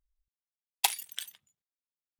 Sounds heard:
shatter, glass